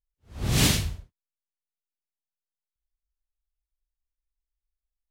Woosh - Long Cinematic
air, luft